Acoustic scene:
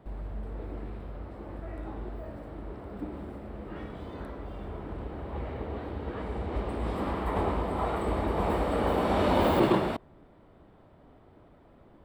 subway station